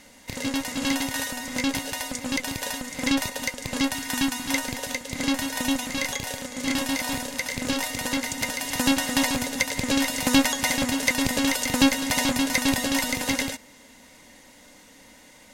piovono-pianoforti
hyperprocessed piano like sound
chuck, dreamlike, piano-like, puredata, supercollider